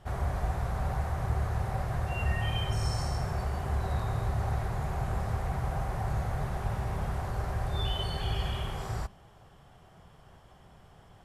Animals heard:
Red-winged Blackbird, Wood Thrush